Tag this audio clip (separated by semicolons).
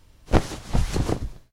camping; canvas; fabric; rustle; tent